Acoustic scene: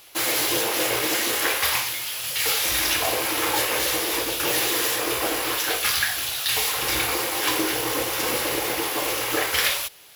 restroom